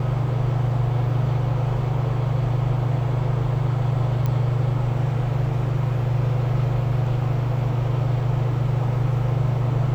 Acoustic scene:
elevator